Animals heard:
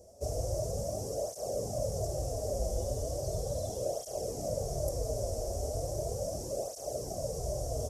Veery